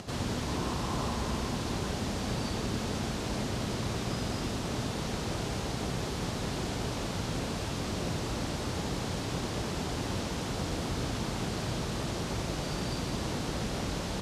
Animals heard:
Black-throated Green Warbler, Hairy Woodpecker